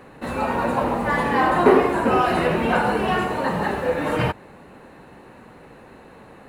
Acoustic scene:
cafe